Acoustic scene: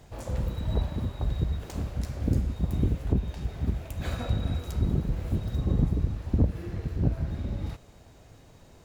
subway station